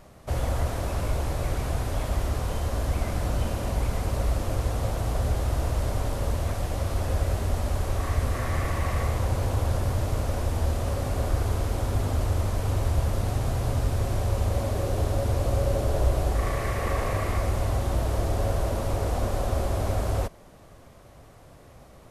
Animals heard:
unidentified bird